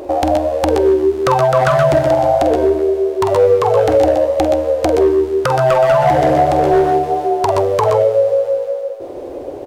Nord Low4
Nord Lead 2 as requested. Basslines are Dirty and Clean and So are the Low Tone rhythms.
glitch, idm, melody, synthesizer, ambient, nord, soundscape, bassline, rythm